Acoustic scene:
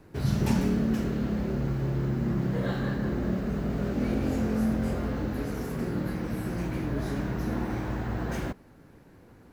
cafe